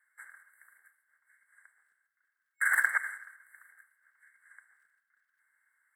A dinosaur falls to the ground. Heavy impact. Made with dufflebag, laundry bag, leather couch cushions and a plastic bag.
Second impact has a slightly different EQ
impact, floor, giant, drop, creature, ground, heavy, dinosaur, monster, falling, thud, fall